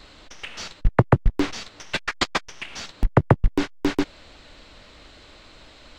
crunchy beat
Crunchy little beat, pretty dirty and distorted sounding.